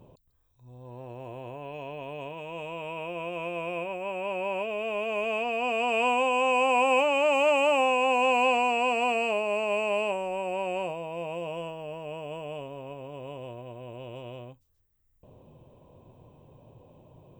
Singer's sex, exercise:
male, scales